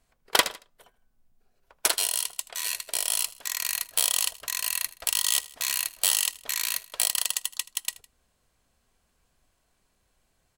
squeaky popup toy02
My wife using a pop-up animal baby toy. Each animal pops up with a different type of button. One of them is like a key that you have to turn and makes some nice rasping noises as you turn it.
burst, click, clicking, flip, pop, popping, rasp, rasping, snap, toggle, twist, twisting